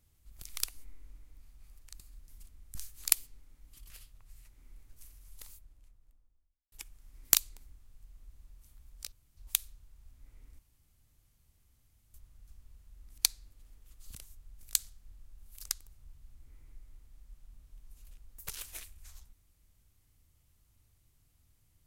roll of money exchanging hands
Roll of money wrapped in a rubber band exchanging hands. Many takes.
foley, hands